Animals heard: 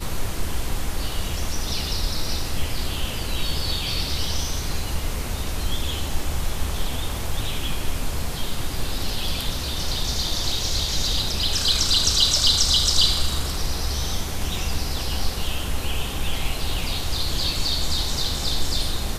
Black-throated Blue Warbler, Chestnut-sided Warbler, Ovenbird, Red Squirrel, Red-eyed Vireo, Scarlet Tanager